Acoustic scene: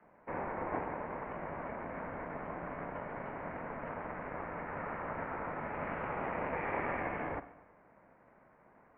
street